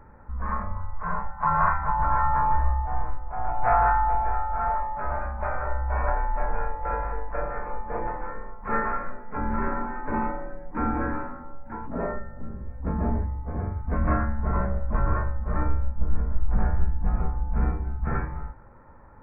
Horror Chain
This is a recording I made of a handle-less serrated knife rubbing against another of the same type, back and forth. I then cut out the lighter points to leave the heavy tones, then I gave it a little stretch and filtered it. Recorded on a Zoom H2.
horror, creepy, deep, eerie, ominous, tones, terrifying, chain, sinister, weird, background, foreground, spooky